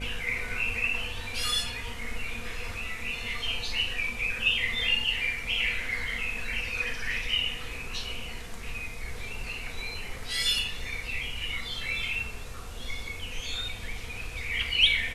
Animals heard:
Iiwi, Red-billed Leiothrix, Warbling White-eye